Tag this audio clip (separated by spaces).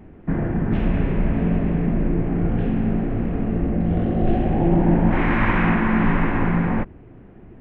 dream space digital divine synth sweet reaktor organ ambient evolving granular freaky drone artificial horror dreamy multisample electronic pad soundscape smooth experimental